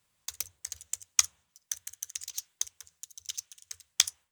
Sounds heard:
computer keyboard, typing, domestic sounds and home sounds